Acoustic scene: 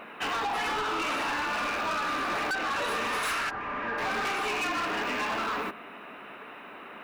cafe